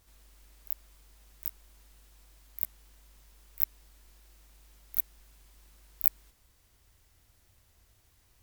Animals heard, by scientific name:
Phaneroptera nana